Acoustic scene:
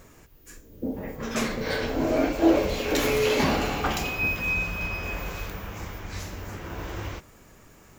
elevator